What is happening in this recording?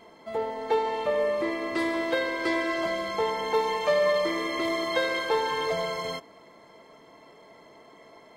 Piano,the original song is called fleur de feu.
original, fleur, called, piano, song, de